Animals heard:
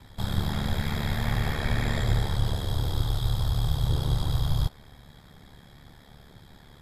Cedar Waxwing